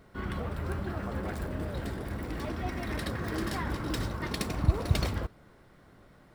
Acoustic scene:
park